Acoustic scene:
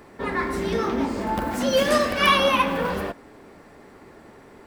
cafe